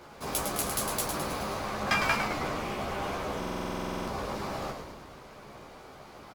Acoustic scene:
kitchen